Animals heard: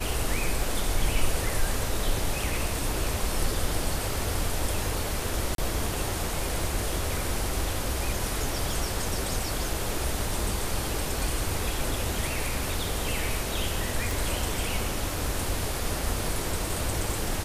Black-headed Grosbeak, Hermit Warbler